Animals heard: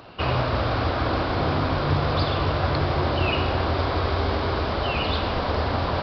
Baltimore Oriole, Red-eyed Vireo